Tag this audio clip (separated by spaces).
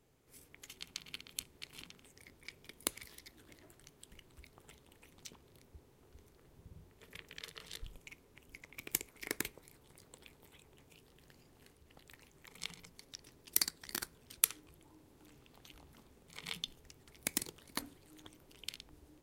cat animal catfood eating dry